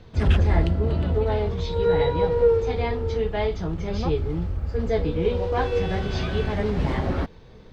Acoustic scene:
bus